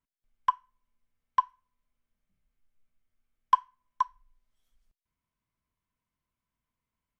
African Claves
Part of a pack of assorted world percussion sounds, for use in sampling or perhaps sound design punctuations for an animation
hits, percussion, world